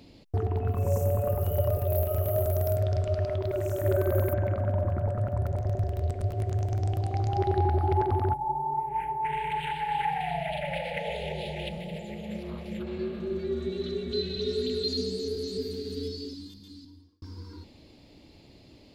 alien soundscape/ multisamples
alien, space-ships, sf